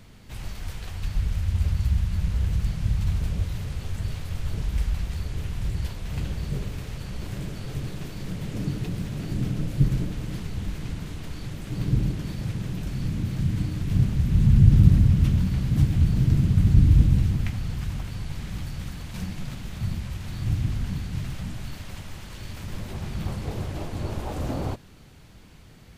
AMBIENT LOOP - Perfect Spectacular Hi-Quality Rain + Thunderstorm 003
A longer seamless loop of thunder and lightning that crackles, booms and rumbles. Very heavy bass and extremely high quality audio. Recorded with a H4 Handy Recorder. (my personal favorite clip in the Thunderstorm series, very speaker-rocking with the incredible bass from the thunder!)